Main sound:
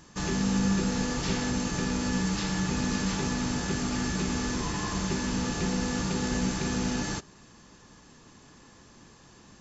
slide rail